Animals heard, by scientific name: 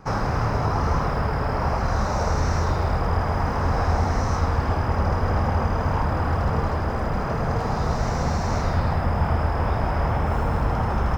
Magicicada cassini